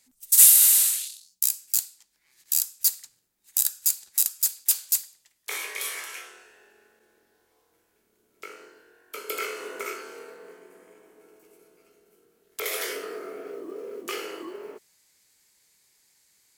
Tape & Microsound DROME Reel
Created and formatted for use in the Make Noise Morphagene by Walker Farrell.
Includes field recordings of a classic pin art toy, a couple of thunder tubes, a toy claw, a drum, a lamellophone, and pouring ginger ale.